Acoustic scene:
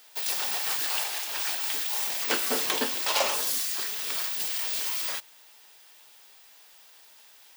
kitchen